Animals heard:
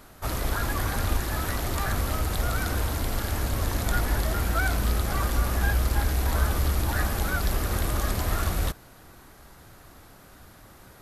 unidentified bird